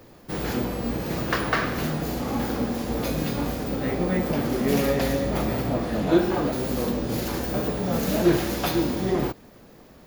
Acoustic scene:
cafe